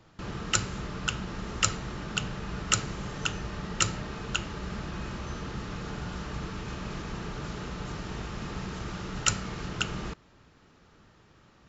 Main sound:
valve